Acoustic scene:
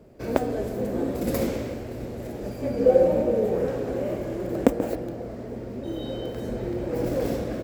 subway station